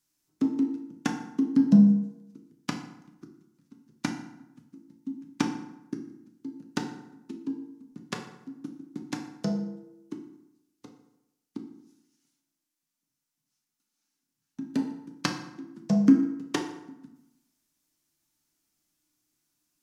Congas simple groove 1
Some bars of conga beats, stereo separated conga and quinto, close miked. A few rolls also.
pop, beat, conga, congas, salsa